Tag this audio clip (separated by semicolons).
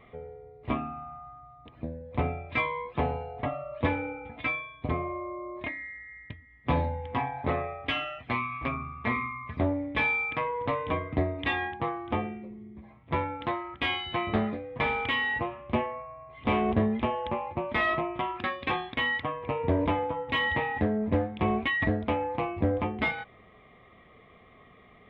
prepared-guitar; guitar; lo-fi